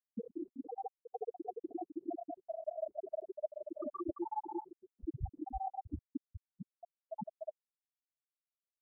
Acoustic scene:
subway station